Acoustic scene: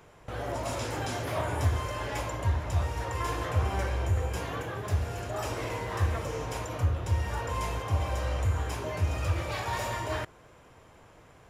cafe